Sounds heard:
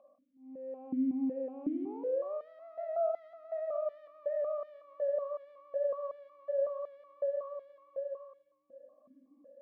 musical instrument, music